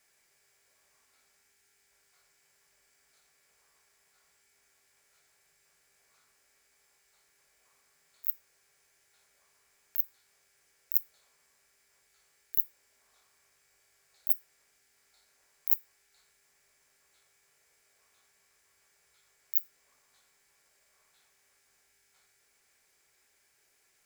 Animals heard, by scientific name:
Phaneroptera nana